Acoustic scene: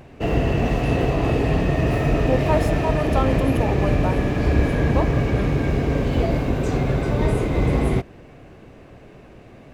subway